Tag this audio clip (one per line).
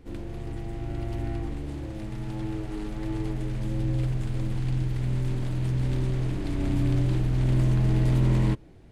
ambiance
atmospheric
cello
dark
dark-theme
emotional
rain
soundtrack
strings
violin
war
world-war